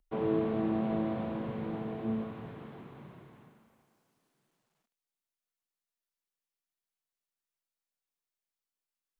lonely-dance-riff2
movie, cinematic, sad, dane, lonely, film